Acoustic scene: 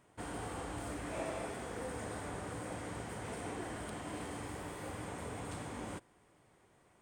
subway station